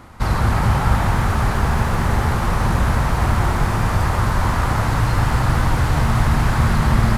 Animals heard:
Common Yellowthroat